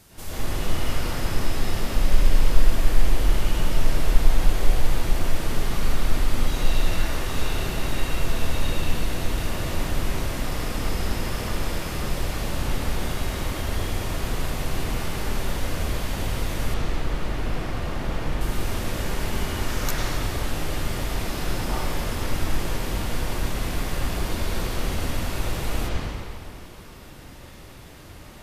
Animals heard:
Blue Jay, Pine Warbler